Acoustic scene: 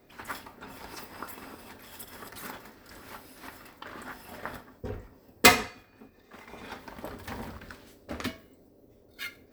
kitchen